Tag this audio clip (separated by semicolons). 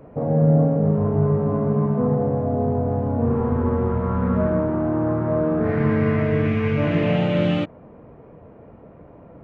cartoon; creepy; fear; funny; game; ghost; goofy; halloween; haunted; horror; monster; organ; phantom; pumpkin; scary; score; silly; sinister; slow; soundtrack; spooky; suspense; thrill; vampire